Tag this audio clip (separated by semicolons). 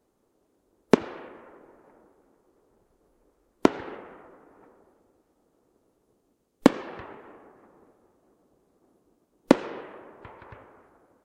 4; bang; boom; cracker; day; explosion; fire; independance; july; pop; rocket; show